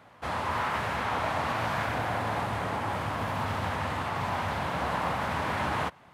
A busy highway on a monday morning, somewhere in The Netherlands.
Standing about 10 metres from the highway.
Traffic going from left to right in the stereo image. You can hear the traffic on the other side of the highway as well, going from right to left.
Recorded with a ZOOM H2N.